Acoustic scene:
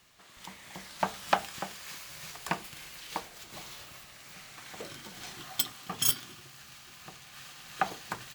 kitchen